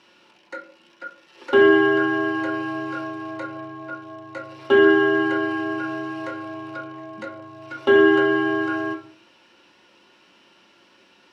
This is an old (pre-1950) Junghans wall-mounted clock. This clip is the clock chiming (or striking). Recorded in living room.